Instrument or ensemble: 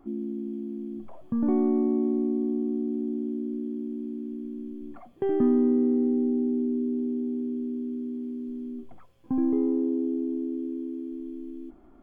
electric guitar